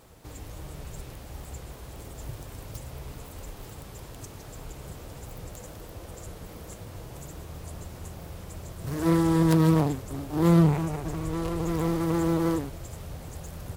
This is mono recording of a bumblebee flying from one flower to another, doing his/her regular daily job.